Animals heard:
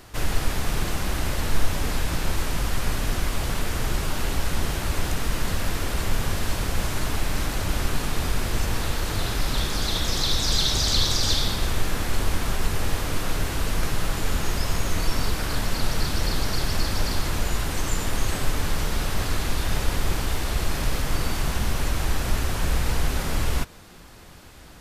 Brown Creeper, Ovenbird